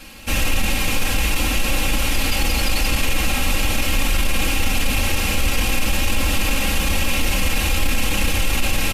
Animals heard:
Yellow-rumped Warbler